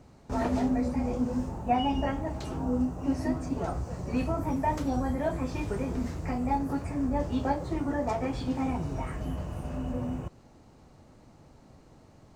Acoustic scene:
subway